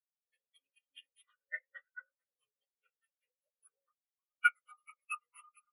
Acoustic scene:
restroom